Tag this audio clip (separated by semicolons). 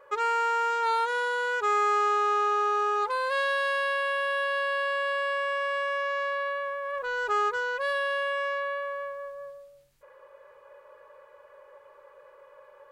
saxofon; saxophone; slow; instrument; woodwind; reed; sweep